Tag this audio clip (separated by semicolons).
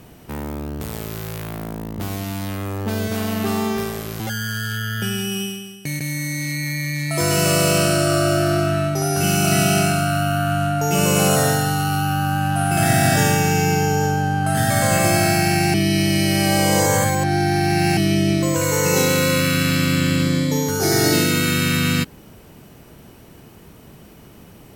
Keyboard; PSS-370; Yamaha